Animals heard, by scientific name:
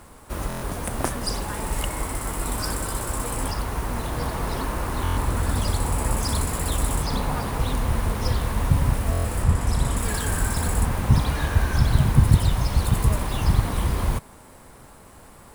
Chorthippus biguttulus